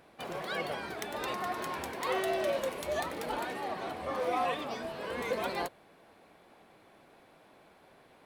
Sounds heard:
crowd, human group actions